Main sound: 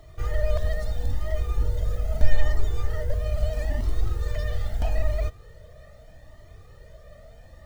mosquito